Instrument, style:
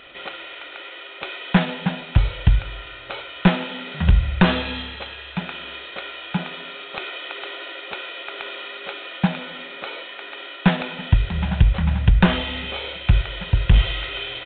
drum kit, jazz